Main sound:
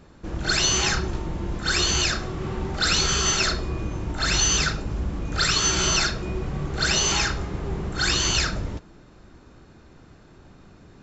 slide rail